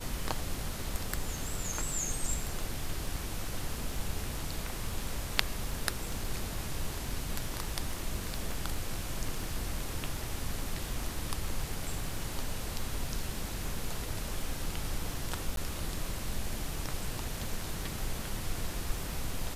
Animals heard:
Black-and-white Warbler